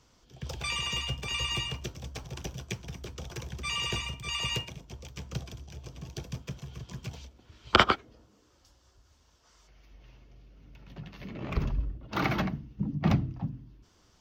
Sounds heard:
keyboard typing, phone ringing, window open close